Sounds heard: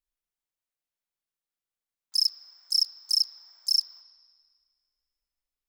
cricket, insect, wild animals, animal